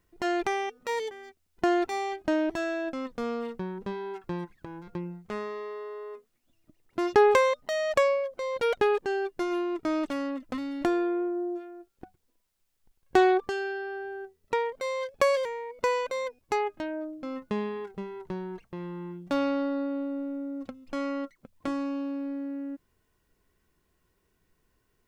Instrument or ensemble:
acoustic guitar